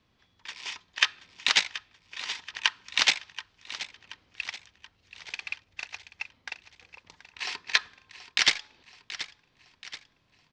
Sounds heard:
camera, mechanisms